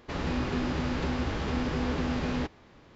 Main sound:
slide rail